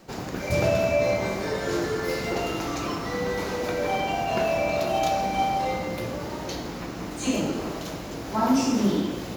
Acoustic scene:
subway station